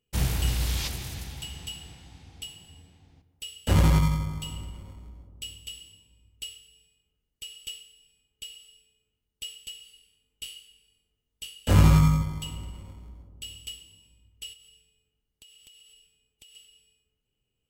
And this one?
Horror Film Score I
This is a brief sample of some horror movie style music I have been working on. I am interested in contributing things I have created to films and video games.
film, terrifying, horror, haunted, drama, fear, scary, music, terror, suspense, bakground, creepy, spooky, sinister, dark, thrill, movie, cinematic, score